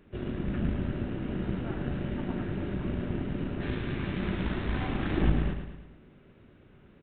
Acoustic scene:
subway